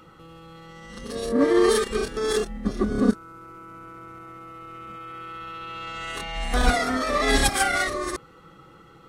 tk 11 mic scrape 3rvrslo
A heavily processed sound of a mic scraping on guitar strings.
electronic, guitar, music, processed